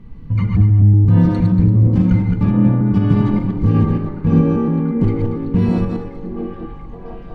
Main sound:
guitar